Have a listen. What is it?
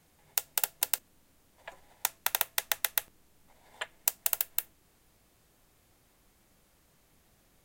MECHLock clicky noise combination lock
Clicky noise from a combination lock. Recorded with ZOOM H6, XYH-6.
click-sound, clicky, combination-lock, field-recording, lock, safe